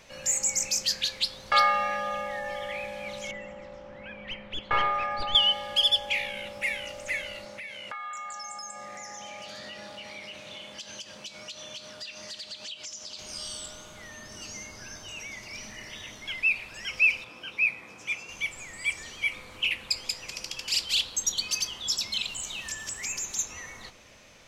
140809 FrybgWb BirdTower Evening F
A summer evening in a vineyard by the German town of Freyburg on Unstrut.
The recording abounds with natural background noises (wind in trees, birds, insects). In the foreground, a little bird is singing, giving it all it has. I am no bird expert, but if somebody knows what species it is, I'd love to know.
At 3:22 into the recording, the tower bells of the keep of Neuenburg Castle, located on the hill opposite, toll 9 o'clock. They do this by tolling a high bell 4 times, once for each quarter of the full hour, followed by a lower bell tolling the hour 9 times.
The recorder is located on the top of the vineyard, facing across the valley between vineyard and castle.
These are the FRONT channels of a 4ch surround recording.
Recording conducted with a Zoom H2, mic's set to 90° dispersion.